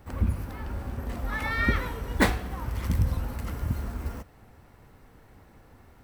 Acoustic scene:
park